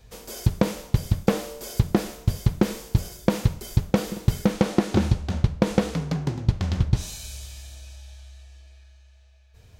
bpm 90 rock drum fill